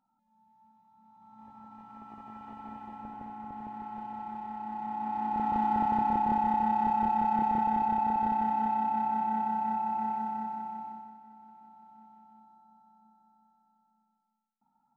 FOURNIER Jules 2019 2020 CrossingOfSpaceshipsInSpace
I created a sound which sound like a spaceship which intersects another spaceship in space.
I created 4 tones : 2 sinusoids and 2 squares smooth. 2 tones were low frequencies (220Hz) and the others 2 were high frequencies (880Hz).
After have mixed them, I used 5 times the affect reverberation with different settings each time to have a very special atmosphere on the sound.
I played with the "Size of the room", "Serious tones", "high-pitched tones" on the reverberation's settings.
Mouvement, Anxious, Crossing, Loneliness, Spaceship, Space